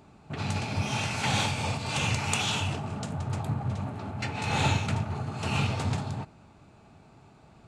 Furnace Burning
burning, stove, Furnace, ignite, fire